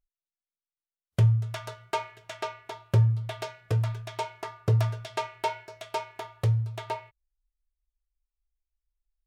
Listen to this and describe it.
03.Kalamatianos variations
This is a widely spread Greek rhythm and dance. Most commonly notated as a 7/8 rhythm. The name originates from an area in Peloponisos. This recording contains some variations.
Musician: Kostas Kalantzis.